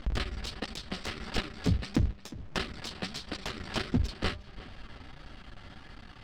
Jungle beat made by me for some theme I never finished, I think...
Made with Hammerhead Rythm Station.